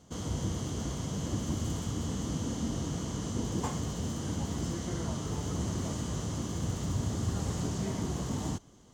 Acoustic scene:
subway